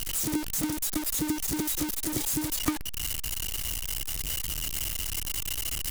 can-loop8
rhythmic loop with my fingers on a empty beer can.